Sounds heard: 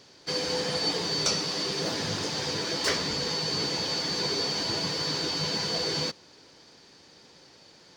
vacuum cleaner